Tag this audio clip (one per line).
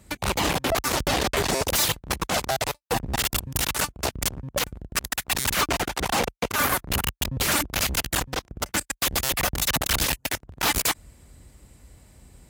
glitch
soft-noise